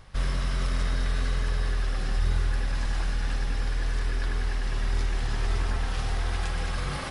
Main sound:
car